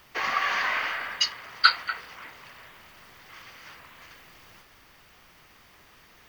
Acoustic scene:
elevator